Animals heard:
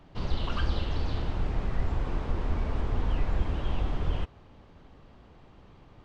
Ovenbird, Scarlet Tanager, Veery